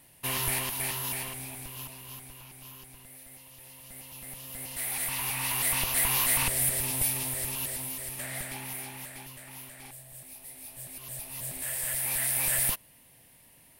An ambient noise sound.